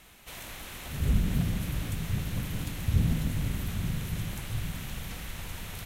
070115 Glorious Early Morning T-Storm
Recorded on an Olympus LS14 with in-ear Roland mics sticking my head through my back porch screen door. Very wet, but very worth it!